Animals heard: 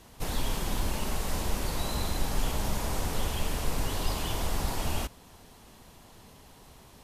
Eastern Wood pewee, Red-eyed Vireo